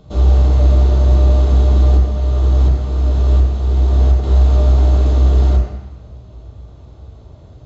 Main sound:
fan